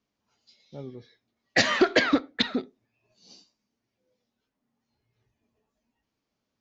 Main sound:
cough